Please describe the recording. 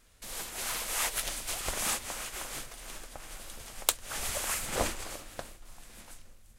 noises from a heavy-duty jacket being put on: nylon fabric rubbing, velcro, zipper and clip. Shure WL183, Fel preamp, Edirol R09 recorder